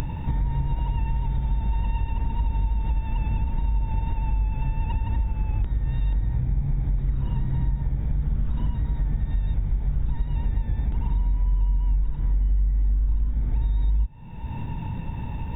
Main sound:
mosquito